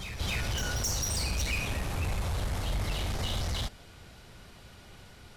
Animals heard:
Gray Catbird, Ovenbird